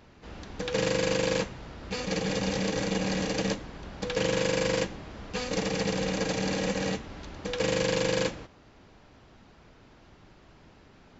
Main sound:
slide rail